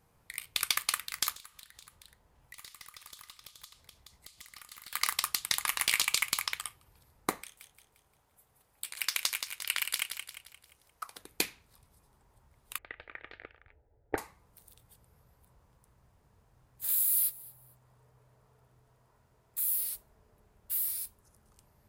Spray paint can recorded with a the Olympus DS-40.
ambient, atmosphere, outdoor, paint, patio, spray